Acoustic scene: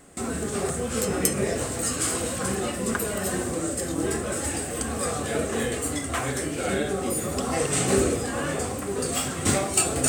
restaurant